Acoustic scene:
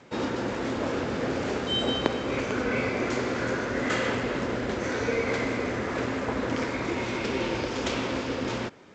subway station